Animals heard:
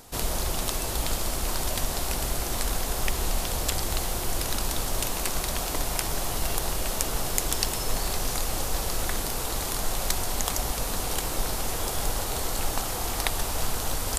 Black-throated Green Warbler